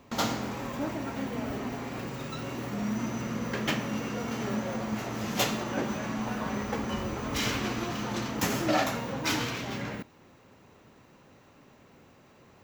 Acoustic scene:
cafe